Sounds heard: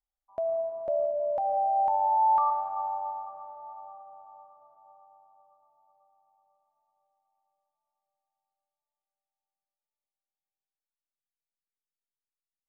alarm